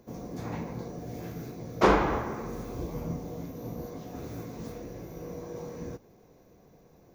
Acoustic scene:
elevator